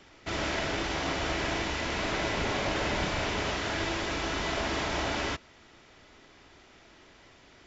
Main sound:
fan